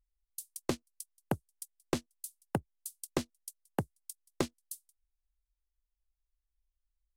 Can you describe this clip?
SimpleBeat97bpmVar1
This is a very basic beat which has some kind of nice groove. I left it rather dry so you can mangle it as you please.
97-bpm, beat, drum, drums, dry, groove, simple, variations